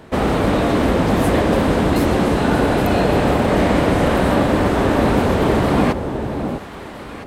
Reception hall under the glass piramid of the Louvre.